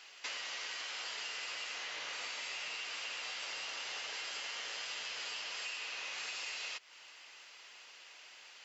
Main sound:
fan